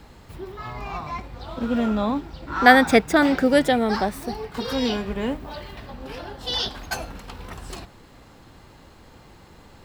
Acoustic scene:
park